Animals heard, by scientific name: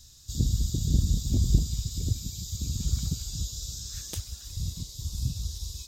Psaltoda plaga